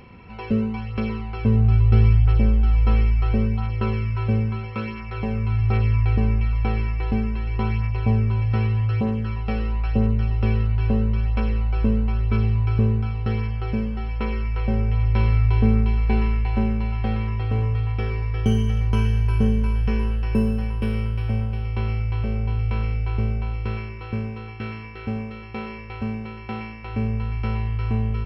Zebra synth doodling, fodder.